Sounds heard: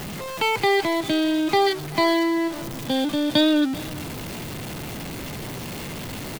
electric guitar, guitar, plucked string instrument, musical instrument, music